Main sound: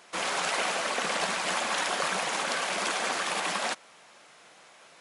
stream or river